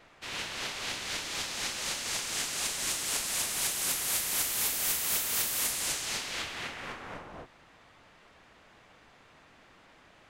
Sweep (Ducking fast)
A white noise sweep ran through a compressor sidechain.